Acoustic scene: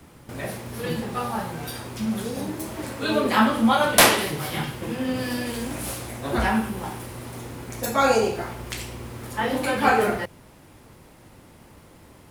crowded indoor